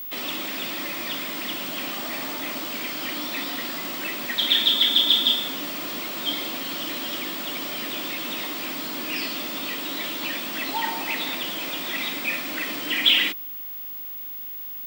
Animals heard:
Yellow-whiskered Greenbul